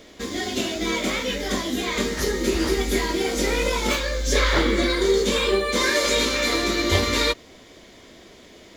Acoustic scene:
cafe